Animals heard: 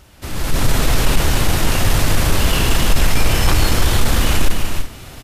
Black-throated Green Warbler, Red-eyed Vireo